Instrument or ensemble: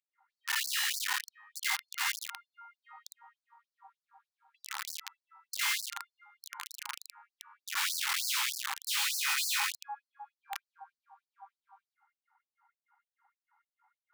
solo piano